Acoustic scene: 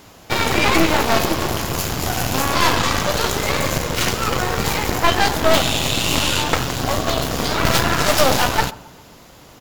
park